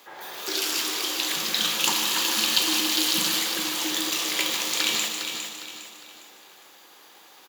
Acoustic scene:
restroom